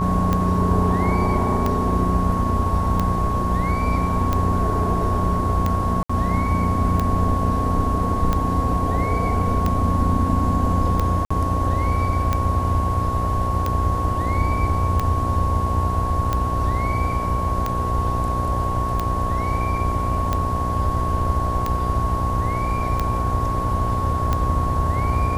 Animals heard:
Great Crested Flycatcher